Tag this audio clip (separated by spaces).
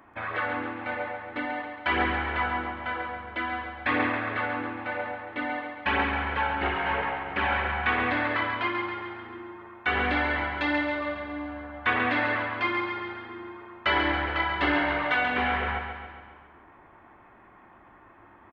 background detuned game instrument loop menu old piano